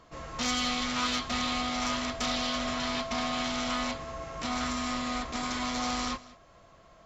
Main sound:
slide rail